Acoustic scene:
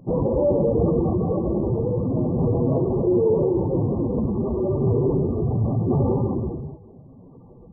crowded indoor